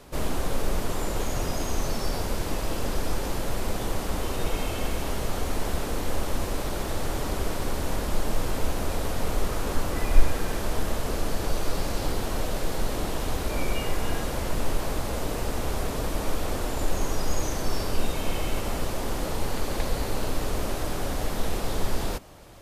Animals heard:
Brown Creeper, Wood Thrush